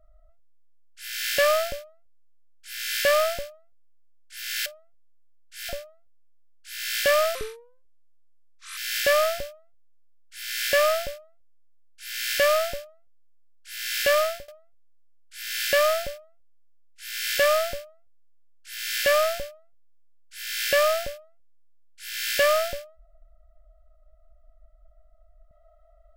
Game Radar
Mixing a few bfxr sounds into a cool/cute radar signal sound.